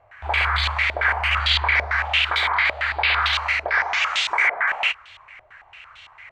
Synthetic machine.Can be looped.Stereo
Synthetic, Factory, Machine